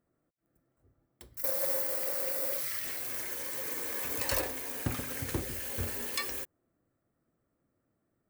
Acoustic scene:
kitchen